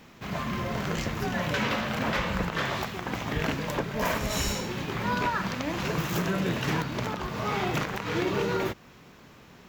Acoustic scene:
park